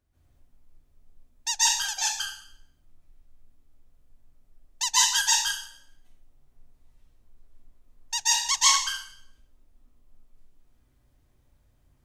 Dog Squeaky Toy - 2 Squeaks
A dog squeaky toy double squeaked.